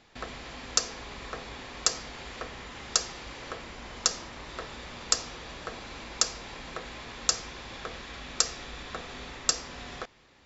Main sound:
valve